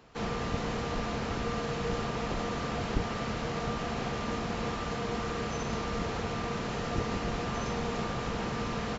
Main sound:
fan